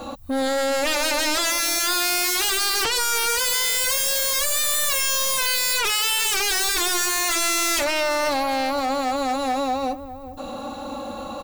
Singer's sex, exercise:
female, scales